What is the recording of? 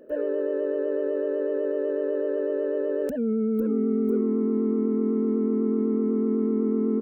Asian sinewaves
Some sines I made in Logic pro X with the ES2 synthesizer.
1 Chord notes: D F G A C D
2 Chord notes: A C D F G A